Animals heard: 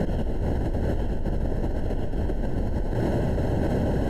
Red-eyed Vireo